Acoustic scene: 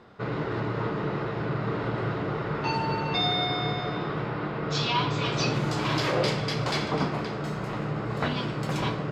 elevator